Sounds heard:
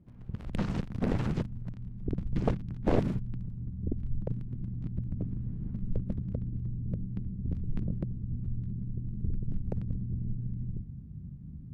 crackle